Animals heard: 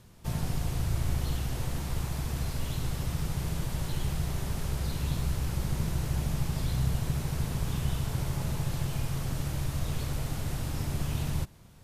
Red-eyed Vireo